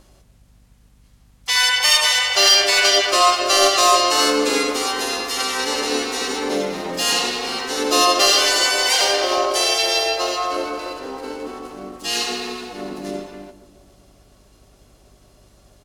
sop sax solo (reverb)
Well, for the benefit of Mr Kite, here is a sample clip of audio of myself playing the soprano sax. I was a semi-pro player for many years and always kept an archive of audio clips. This time with a lot of reverb. Enjoy.